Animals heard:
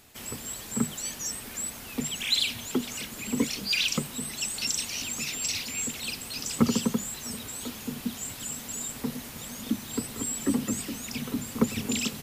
Red-cheeked Cordonbleu, Superb Starling